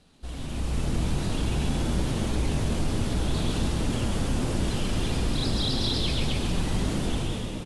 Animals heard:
Mourning Warbler, Red-eyed Vireo